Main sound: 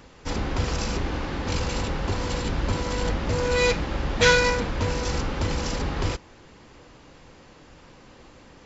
slide rail